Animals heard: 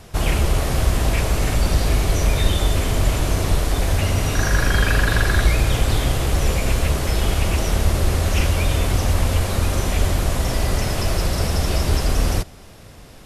Eastern Kingbird, Gray Catbird, unidentified bird